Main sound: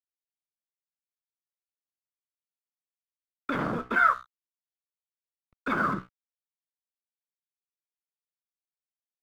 cough